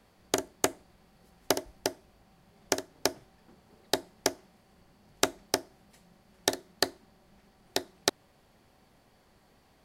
Mysounds HCP Maëlle square
This is one of the sounds producted by our class with objects of everyday life.
Pac, France